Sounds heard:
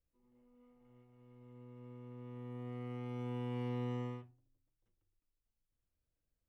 bowed string instrument, musical instrument, music